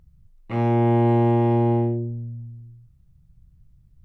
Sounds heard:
bowed string instrument, musical instrument, music